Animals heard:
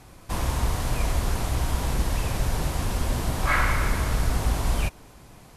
Great Blue Heron